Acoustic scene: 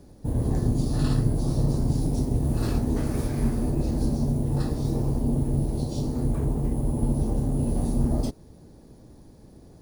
elevator